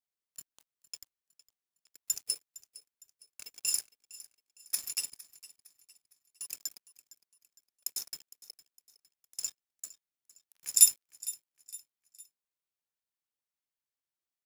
Dog Collar Jingling
Jingling a dog collar with a tag on it. Recorded on Razer Kraken Kitty and cleaned up in Audacity.
collar, dog, jingle, jingling, metal, tag